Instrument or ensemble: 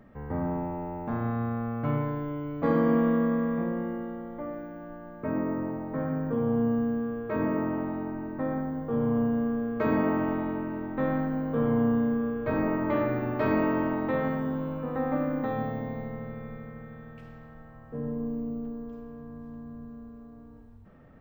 solo piano